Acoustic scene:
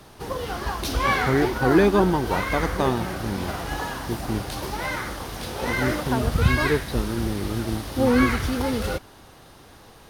park